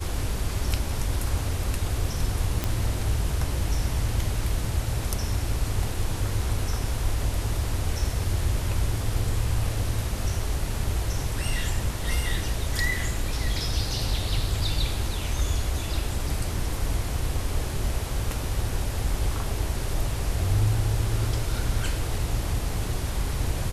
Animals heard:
Yellow-bellied Sapsucker, unidentified bird